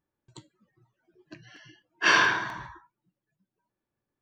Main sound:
sigh